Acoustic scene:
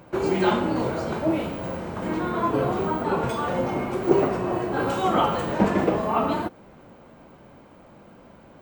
cafe